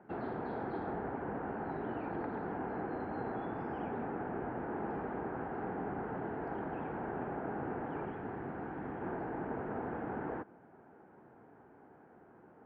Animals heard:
Black-throated Blue Warbler, Black-throated Green Warbler, Blackburnian Warbler, Eastern Chipmunk, Ovenbird, Red-eyed Vireo